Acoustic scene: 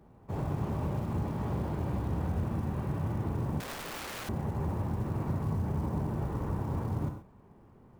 car